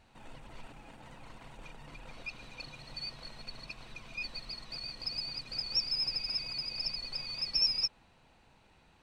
Recording of a tea kettle whistle.
Created using an HDR sound recorder from MSU.
Recorded 2014-09-13.
Edited using Audacity.